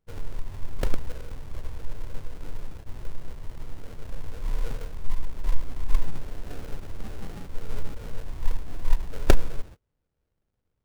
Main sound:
mosquito